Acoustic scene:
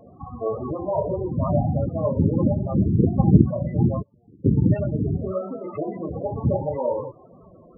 crowded indoor